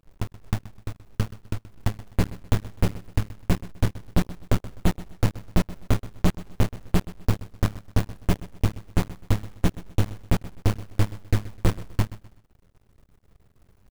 I recorded this , by knocking an object against a big Tupperware so it create more of a hollow spacious sound. The footsteps are very clear therefore these footsteps are for foley for someone walking inside a building of any sort, however the person would be walking on a wooden staircase or floor, because the sound is quite deep and hollow as if someone was walking across a wooden floor.
footsteps, Footsteps-Walking